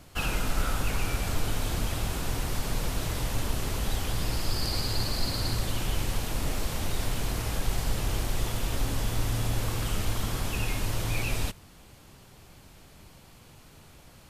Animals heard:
American Crow, American Robin, Pine Warbler